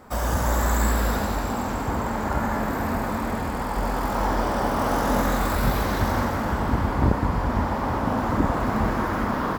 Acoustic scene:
street